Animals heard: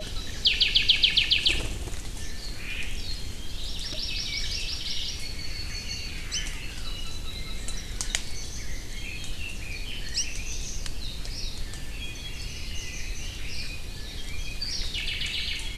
Apapane, Hawaii Amakihi, Hawaii Creeper, Iiwi, Omao, Red-billed Leiothrix, Warbling White-eye